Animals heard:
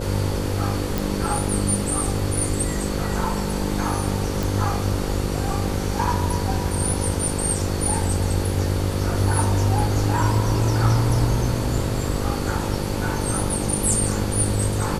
Chestnut-capped Brushfinch